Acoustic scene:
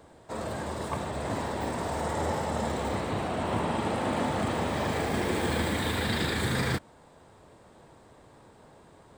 residential area